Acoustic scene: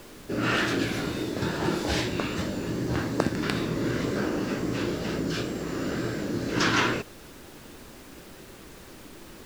elevator